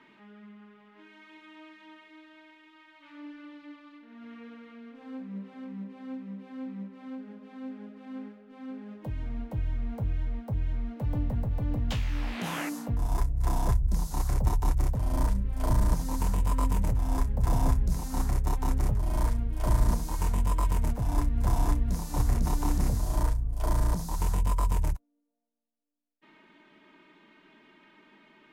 Official Here We Rise Sound Track
This is the official soundtrack used in the game trailer for my game Here We Rise, which you can find a link to bellow:
Please be very supportive of this game :)